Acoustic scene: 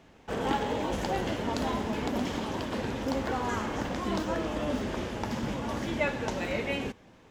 crowded indoor